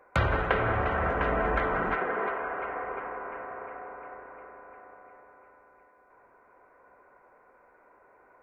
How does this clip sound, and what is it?
MSfxP Sound 543
Music/sound effect constructive kit.
600 sounds total in this pack designed for whatever you're imagination can do.
You do not have my permission to upload my sounds standalone on any other website unless its a remix and its uploaded here.
For more similar sounds visit my old account. Cheers/Bless